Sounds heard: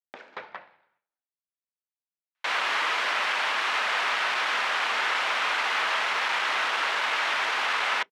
fireworks, explosion